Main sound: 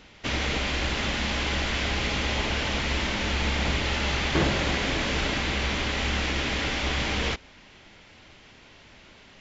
fan